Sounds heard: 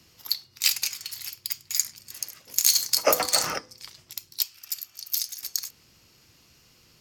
keychain